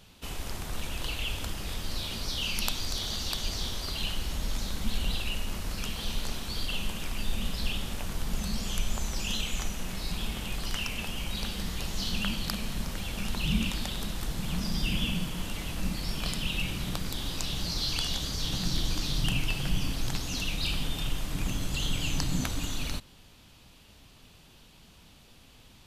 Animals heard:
Black-and-white Warbler, Chestnut-sided Warbler, Ovenbird, Pine Warbler, Red-eyed Vireo